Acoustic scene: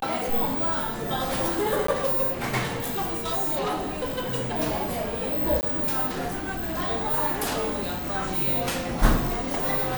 cafe